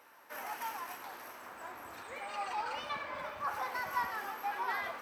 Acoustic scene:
park